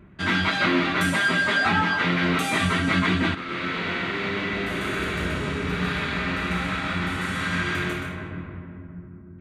concert feed back, recorded with a tascam d-40 live sound in a concert.
bass, concert, electric, feedback, guitar, live, punk, rock, sound